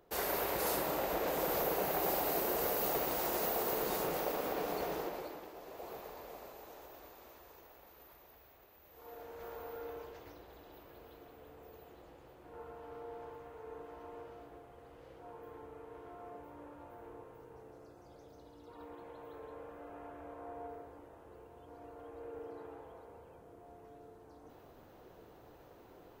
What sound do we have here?
A recording of an Amtrak train going through Cornelia near downtown at 6:00 AM. Goes by pretty quickly.
fast, loud, Public, Transportation, Countryside, Country, Travel, Amtrak, Trains, Free, Locomotive, quick, Transport, Georgia, Train